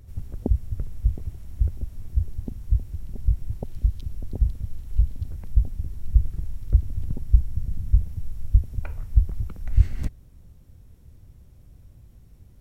180081 Heart Beat 01
A heart beat recorded with a ZOOM H6 by using a stethoscope.
unfit, Heart, Stethoscope, Fast, OWI